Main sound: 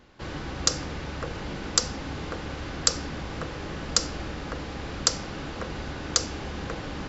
valve